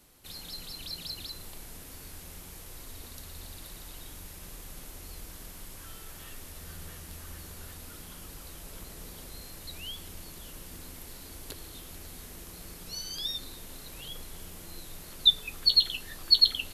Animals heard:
Erckel's Francolin, Eurasian Skylark, Hawaii Amakihi, House Finch